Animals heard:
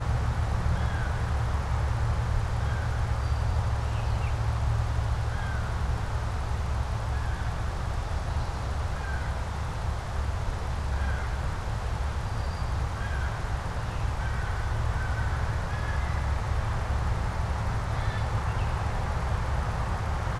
American Crow